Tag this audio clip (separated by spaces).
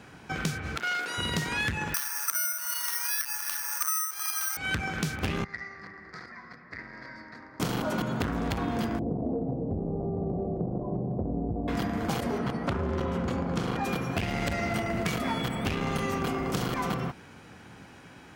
abstract audacity cat experimental from meow phonofiddle samples song sound